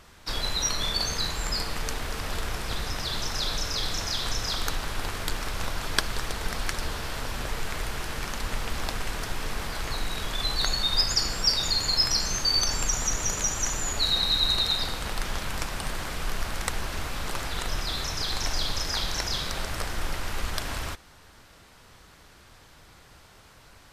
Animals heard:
Ovenbird, Winter Wren